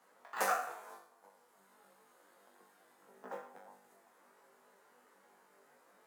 Match Striking and Extinguishing (1)
In this series of recordings I strike many Cook's safety matches, in a small plaster-boarded room. These sounds were recorded with a match pair of Rode M5 small diaphragm condenser microphones, into a Zoom H4N. These are the raw sound recording with not noise reduction, EQ, or compression. These sounds are 100% free for all uses.
burning, fire, flame, match, matchbox, Rode, strike